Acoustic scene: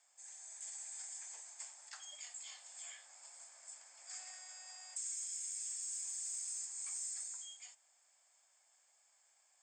bus